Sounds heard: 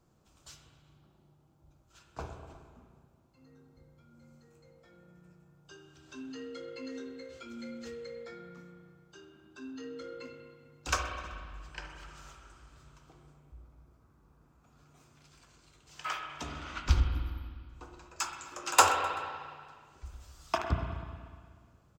door open close, footsteps, phone ringing